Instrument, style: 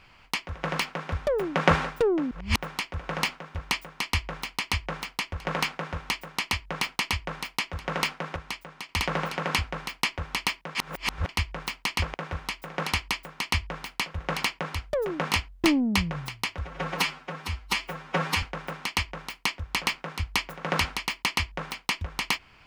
drum kit, neworleans